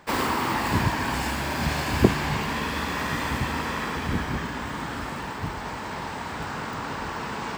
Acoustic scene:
street